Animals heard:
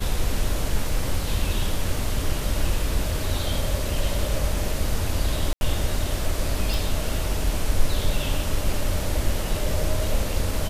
Blue-headed Vireo, Yellow-bellied Flycatcher